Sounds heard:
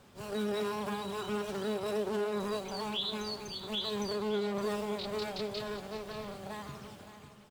buzz, bird, insect, wild animals, animal